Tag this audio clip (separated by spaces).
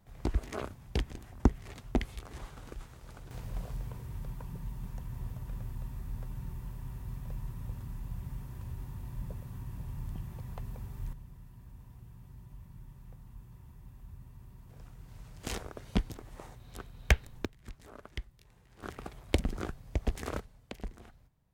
floor tile footsteps